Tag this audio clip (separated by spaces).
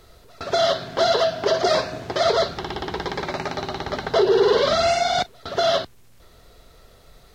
broken malfunction domain abuse